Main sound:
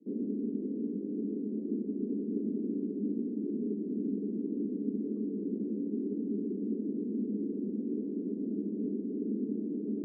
pump